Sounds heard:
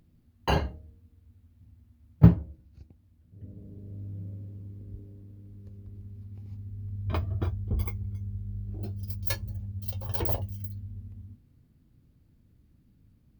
cutlery dishes, microwave